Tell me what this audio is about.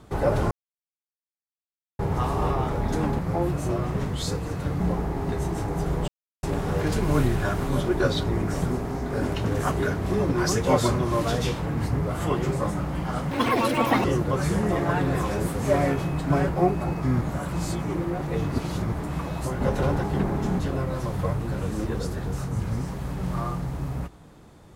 Train ambience and people talking on S-Bahn ride from munich airport to central station.
Recorded with Zoom H1 and Rycote windscreen.
LoCut OFF, manual level
electric, electric-train, metro, people, rail-way, railway, riding